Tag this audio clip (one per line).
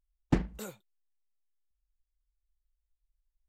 Impact
Voice
Male